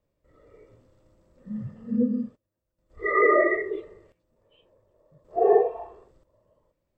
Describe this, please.
Creepy Breath2
Breath, Breath2, Creepy, CreepyBreath, CreepyBreath2, fivenightsatfreddy, fivenightsatfreddys, fnaf4, fnaffangame, survivewithspringtrap